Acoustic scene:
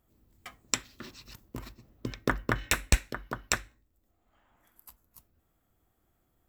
kitchen